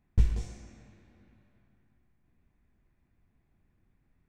ss-flutterbase
A background Snare accent - electronic and deep
bass, electronic